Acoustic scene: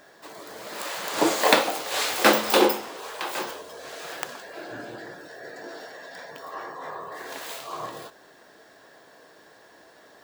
elevator